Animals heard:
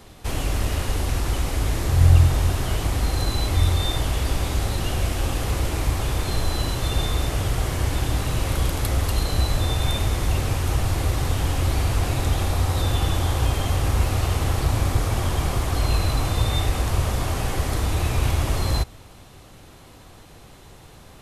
Black-capped Chickadee